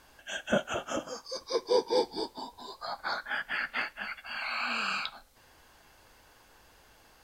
Evil laugh 07 - Gen 4
New laughs for this years Halloween!
Halloween, evil